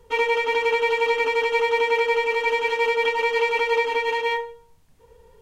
violin tremolo A#3
tremolo, violin